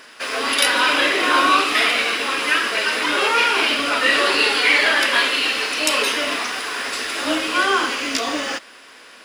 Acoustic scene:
restaurant